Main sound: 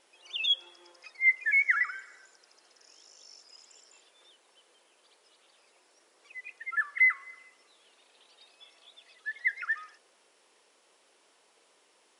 bird chirp